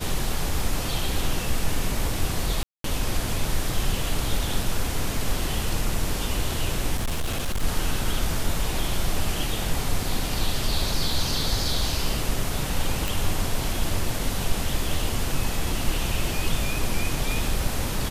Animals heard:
American Goldfinch, Ovenbird, Red-eyed Vireo, Tufted Titmouse